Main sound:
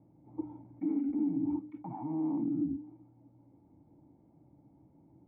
throat clearing